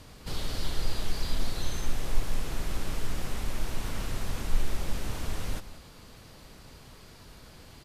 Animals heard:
Black-throated Green Warbler, Ovenbird